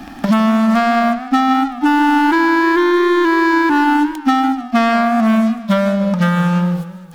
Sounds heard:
wind instrument and woodwind instrument, musical instrument, music